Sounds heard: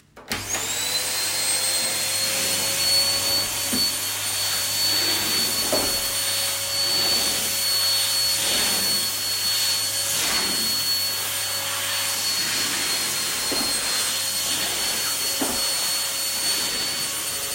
vacuum cleaner